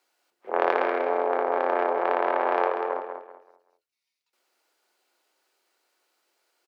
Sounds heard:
brass instrument, musical instrument, music